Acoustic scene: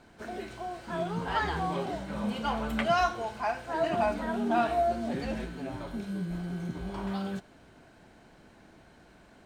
crowded indoor